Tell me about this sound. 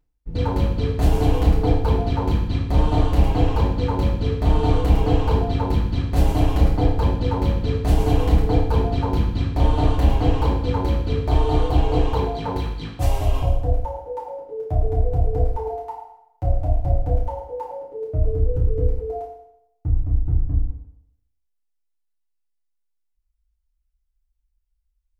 Phone Call from Space
alien, call, dial, game, lmms, loop, mobile, music, number, phone, sci-fi, sound, space, spaceship, telephone, weird